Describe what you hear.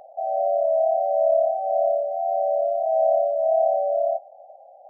Imperfect Loops 05 (pythagorean tuning)
Cool Loop made with our BeeOne software.
For Attributon use: "made with HSE BeeOne"
Request more specific loops (PM or e-mail)
ambient, sweet, loop, electronic, background, experimental, pythagorean